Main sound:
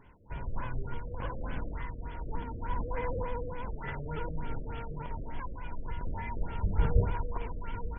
mosquito